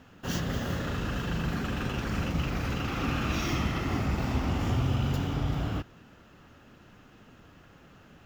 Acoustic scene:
residential area